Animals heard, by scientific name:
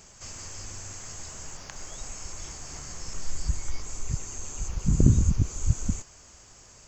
Cicadatra atra